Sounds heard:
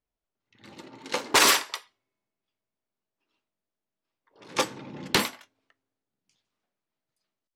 drawer open or close, domestic sounds and home sounds